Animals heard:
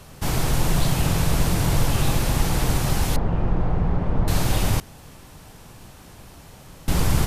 Red-eyed Vireo